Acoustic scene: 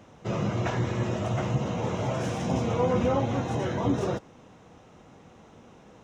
subway